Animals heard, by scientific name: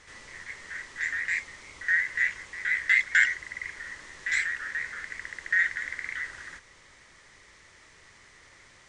Boana bischoffi